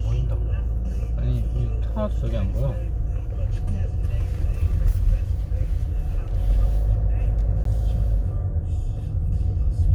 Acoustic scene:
car